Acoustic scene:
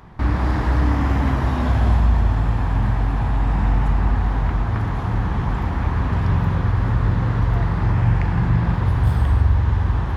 street